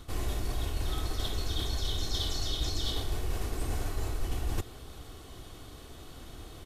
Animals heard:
Ovenbird